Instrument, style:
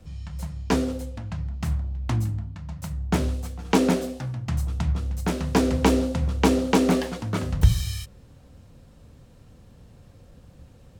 drum kit, hiphop